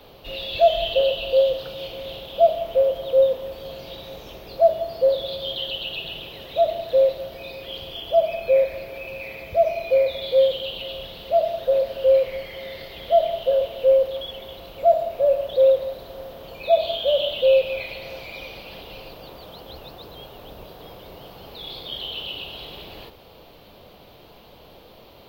Käki kukkuu, erikoinen / Cuckoo, distant, unusual cuckooing in the forest, sometimes hoarse, mostly three-part cuckooing, small birds in the bg (Cuculus canorus)
Käki kukkuu kauempana epätyypillisesti. Kolmitavuinen, välillä käheä kukunta, myös tavallista kukuntaa, kesä. Taustalla muita lintuja. (Cuculus canorus)
Paikka/Place: Suomi / Finland / Parikkala, Uukuniemi
Aika/Date: 09.06.1998
Linnut, Soundfx, Luonto, Birds, Cuckooing, Cuckoo, Nature, Animals, Finnish-Broadcasting-Company, Tehosteet, Summer, Forest, Yle, Lintu, Finland, Kukkuminen, Field-Recording, Kukkua, Yleisradio, Suomi